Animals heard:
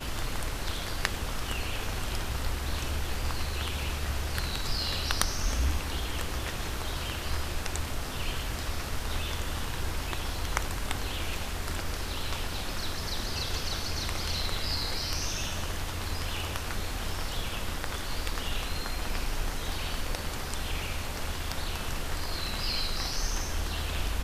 Black-throated Blue Warbler, Eastern Wood pewee, Ovenbird, Red-eyed Vireo